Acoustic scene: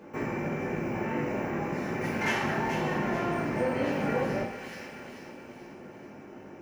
cafe